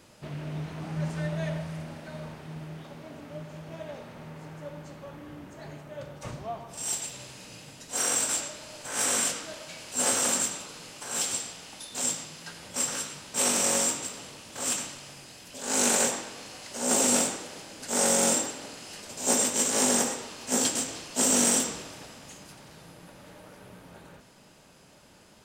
streetlife workers 1
Workers in the facade of a building (Barcelona).
Recorded with MD MZ-R30 & ECM-929LT microphone.